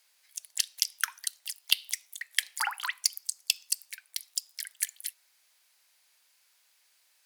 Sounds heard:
drip, liquid